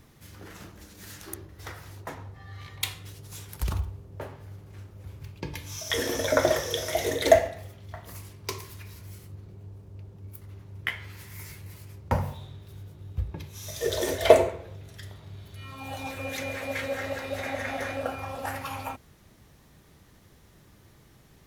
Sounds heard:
footsteps, light switch, running water